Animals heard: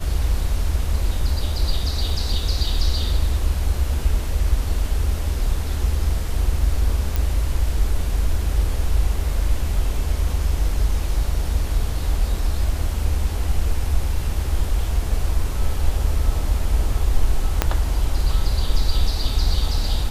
Ovenbird, Yellow-rumped Warbler